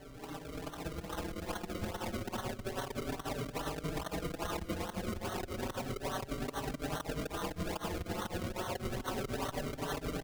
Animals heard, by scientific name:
Chorthippus apricarius